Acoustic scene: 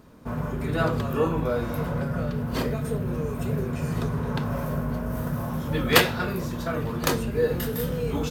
restaurant